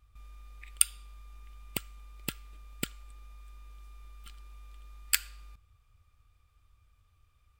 lighting me original zippo lighter